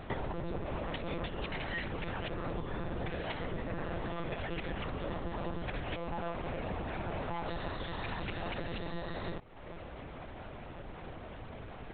Soundscape. Mix recording of unveiling a new product. Applause, background chat and plenty of cameras clicking. No speech included but you can add some yourself by editing this recording.
I have used these sounds: